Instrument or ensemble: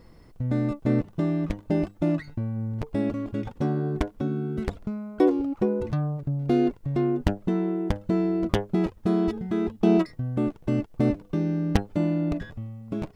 acoustic guitar